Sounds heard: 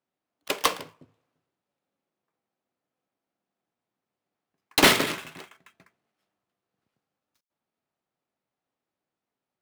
slam, door, domestic sounds and home sounds